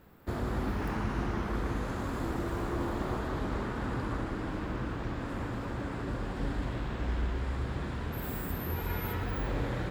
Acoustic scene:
street